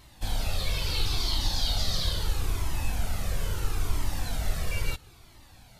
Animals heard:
Ovenbird, Wood Thrush